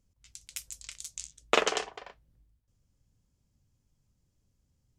two dice being rolled onto a wooden table top